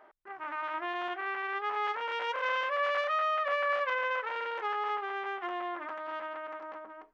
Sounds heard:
trumpet, brass instrument, musical instrument, music